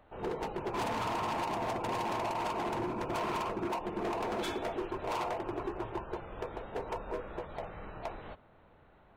fart montage 3 resampled 2
beat, farting, flatulation, growl, laser, noise, poot, warcraft, world, wow